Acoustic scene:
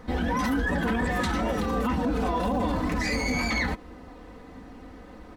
park